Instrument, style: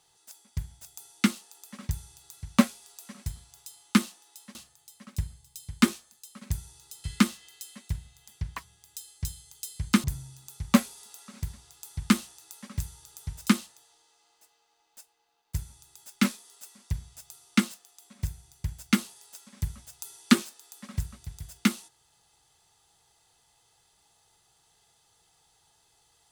drum kit, rock